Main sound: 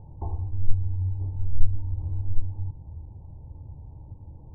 mosquito